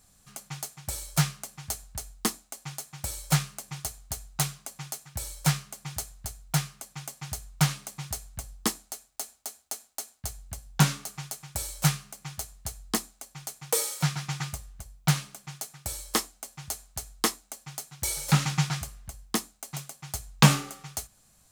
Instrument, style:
drum kit, funk